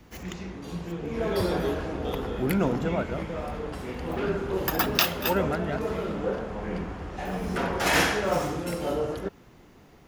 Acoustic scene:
restaurant